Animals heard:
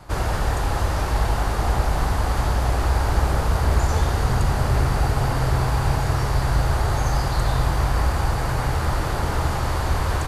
Black-capped Chickadee